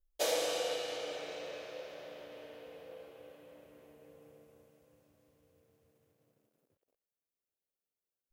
Marching Hand Cymbal Pair Volume 09
This sample is part of a multi-velocity pack recording of a pair of marching hand cymbals clashed together.
percussion, orchestral, cymbals, marching, symphonic, band, crash